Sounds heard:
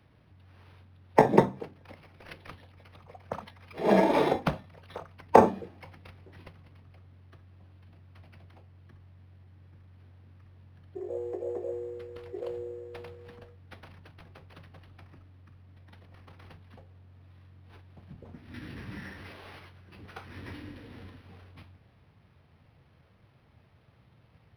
cutlery dishes, keyboard typing, phone ringing